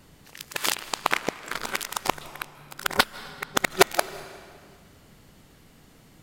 Ice 8 - reverse
Derived From a Wildtrack whilst recording some ambiences
footstep, effect, crack, foot, snow, BREAK, ice, cold, winter, freeze, field-recording, walk, frozen, frost, sound, step